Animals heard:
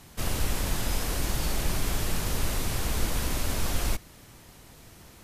Hermit Thrush